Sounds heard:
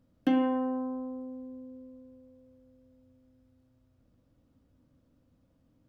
plucked string instrument, musical instrument, music